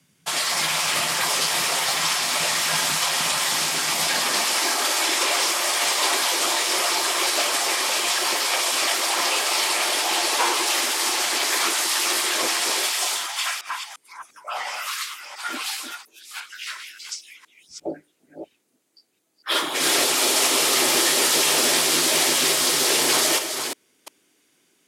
I needed a sound of running water into a bathtub from outside a closed door. Recorded with a Zoom H2 while I ran the water into my bathtub. This sound was used in a production of "Boys Next Door"